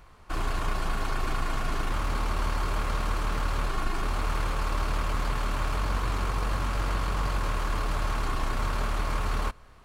Diesel In Trouble
A simulation of a diesel engine with a faulty governor.
engine, searching, four-stroke, diesel-engine, faulty, diesel, faulty-governor